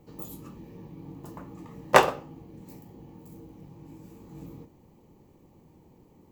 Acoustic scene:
restroom